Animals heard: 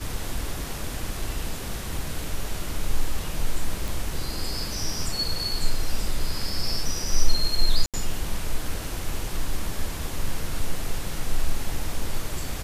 Black-throated Green Warbler, Yellow-rumped Warbler